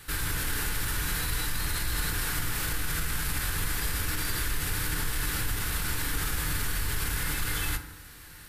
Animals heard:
Hermit Thrush, Yellow-rumped Warbler